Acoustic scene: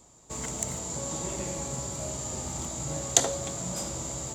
cafe